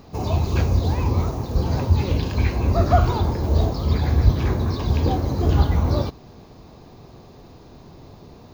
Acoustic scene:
park